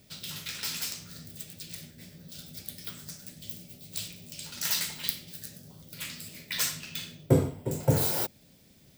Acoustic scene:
restroom